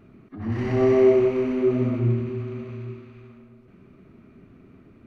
Created entirely in cool edit in response to friendly dragon post using my voice a cat and some processing.
animal, cat, dragon, processed, voice